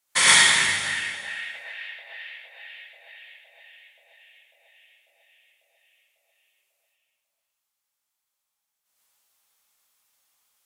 some crash with a squeel behind it. used in house and tech.